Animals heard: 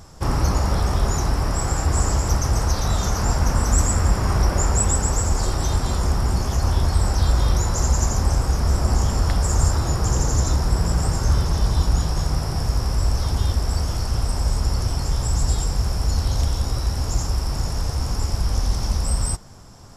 Black-capped Chickadee, Swamp Sparrow